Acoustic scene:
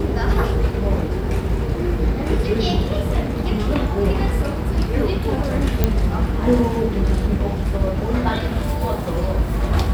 residential area